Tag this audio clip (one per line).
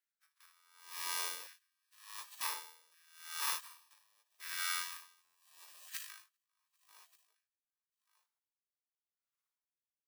60
60bpm
bass
bpm
dark
loop
loops
piano